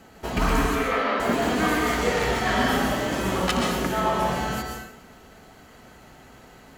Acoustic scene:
cafe